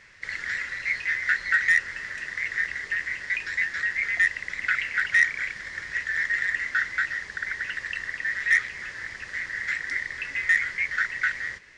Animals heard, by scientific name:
Boana bischoffi, Boana leptolineata, Leptodactylus latrans, Sphaenorhynchus surdus